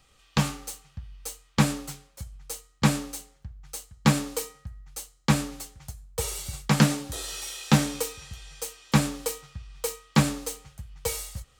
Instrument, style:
drum kit, soul